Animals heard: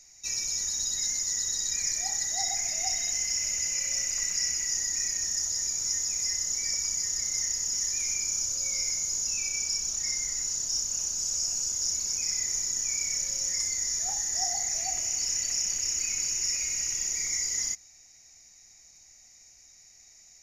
Goeldi's Antbird, Gray-fronted Dove, Hauxwell's Thrush, Plumbeous Antbird, Plumbeous Pigeon, Rufous-fronted Antthrush